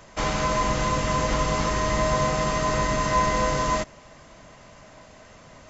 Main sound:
valve